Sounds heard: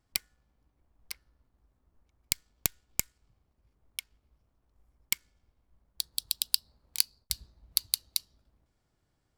tick, mechanisms, bicycle, vehicle